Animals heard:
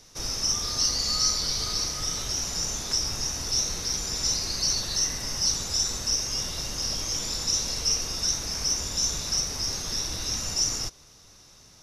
Undulated Tinamou